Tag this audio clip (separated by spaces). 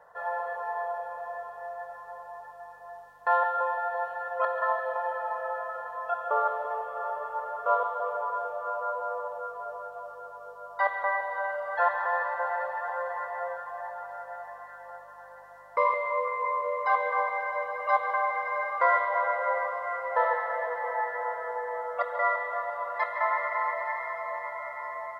IDM lo-fi warp-label